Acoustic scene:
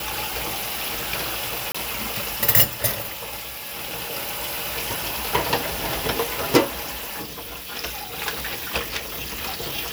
kitchen